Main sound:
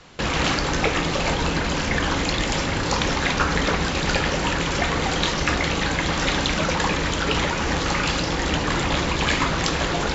pump